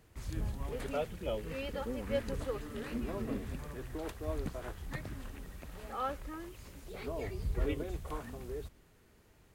Islanti, geysir purkautuu, turistit / Iceland, geyser erupting twice, tourists reacting, talking, walking
Geysir (kuuma lähde) purkautuu kaksi kertaa. Ihmisten reaktioita purkauksiin, välillä askeleita.
Paikka/Place: Islanti / Iceland
Aika/Date: 1981
Finnish-Broadcasting-Company, Purkautua, Purkaus, Field-Recording, Vesi, Yle, Tehosteet, Soundfx, Yleisradio, Iceland, Eruption, Islanti, Erupt, Water